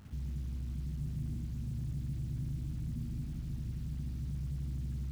A triple OSC with reverb, delay and echo.
It may be possible that there are some clics and bugs... sorry for that. This one was pretty hard to records properly.
darkness, reverb, sorrow, echo, gloomy, osc, black, space, evil, fx, glitch, dull, effect, deep, dark, shape, odds, cavern, cavernous